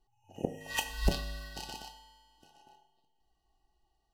Noise reduction-like timbre with an initial attack and two sets of processed echoes. Reversed version of "Response and Call 1"